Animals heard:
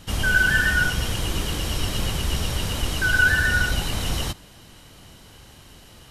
Long-tailed Manakin